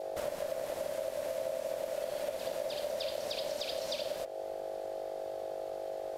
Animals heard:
Ovenbird